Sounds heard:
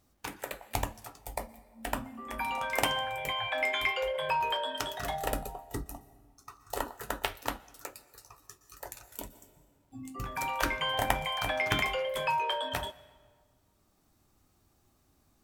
keyboard typing, phone ringing